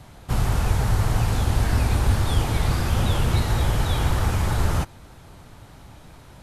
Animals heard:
American Robin, Northern Cardinal